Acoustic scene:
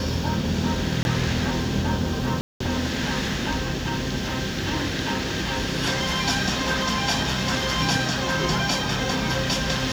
park